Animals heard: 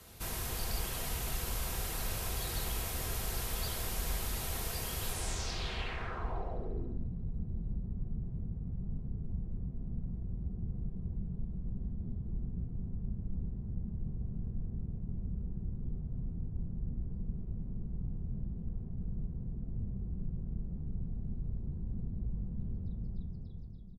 Blackburnian Warbler, Ovenbird, Pine Warbler, Red-eyed Vireo